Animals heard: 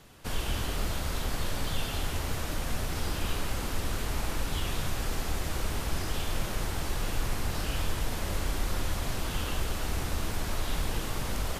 Ovenbird, Red-eyed Vireo